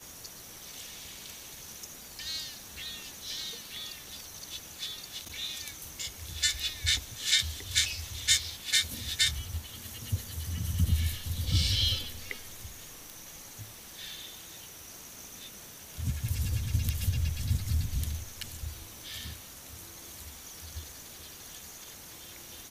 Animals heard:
Egyptian Goose